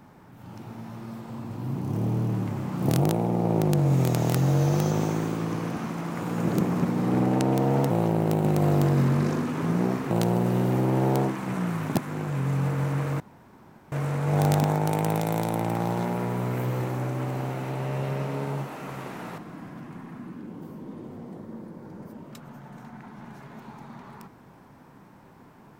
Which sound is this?
Driving by Noisy Car
Driving next to a noisy car. 3:00 PM, February 22.
Road, Busy, Street, Muffler, Speed, Driving, Car, Loud, Drive, Vehicle, Field-Recording, Noise